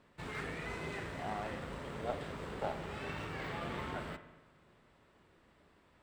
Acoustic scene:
residential area